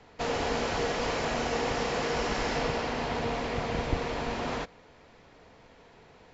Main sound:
fan